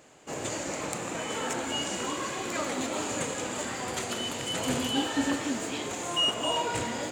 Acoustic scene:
subway station